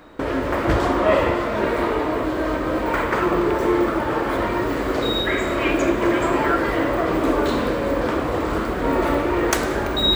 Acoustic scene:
subway station